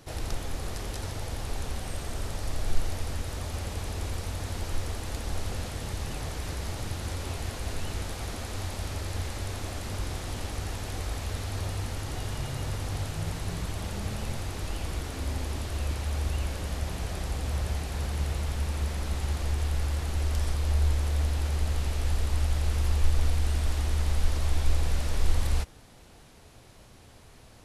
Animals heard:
American Robin, unidentified bird